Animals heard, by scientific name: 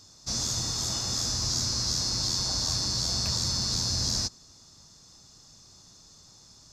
Megatibicen pronotalis